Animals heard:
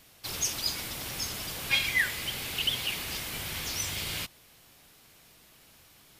Speckled Mousebird